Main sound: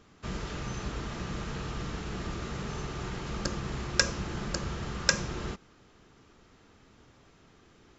valve